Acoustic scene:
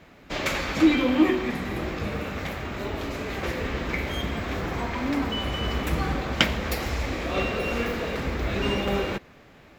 subway station